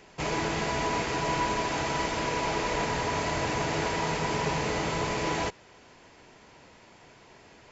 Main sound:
fan